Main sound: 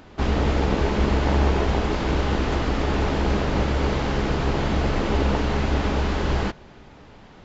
fan